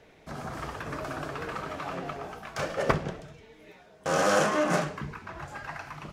Hospital Sliding Door Open & Close with general ambiance v1
Recording of Hospital Sliding Door with general ambiance.
Recorded with Rode NTG 2 mic, recorder used Zoom h6